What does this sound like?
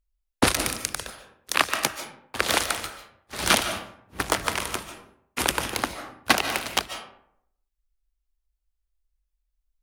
steps on a wood branch - actions
Some Fieldrecordings i did during my holidays in sweden
Its already edited. You only have to cut the samples on your own.
For professional Sounddesign/Foley just hit me up.
twig, tree, wood, crack, walking, Field-recording, crunch, breaking, twigs, break, steps, pop, branch, snap, snapping, stick